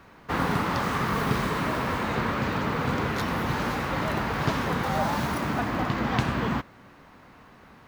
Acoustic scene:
residential area